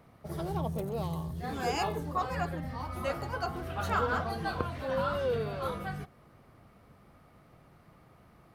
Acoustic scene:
crowded indoor